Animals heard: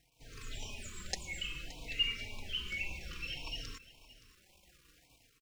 American Robin, Black-throated Green Warbler, Blackburnian Warbler